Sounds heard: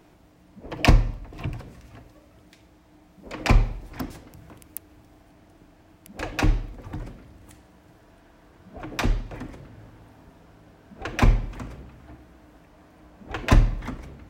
door open close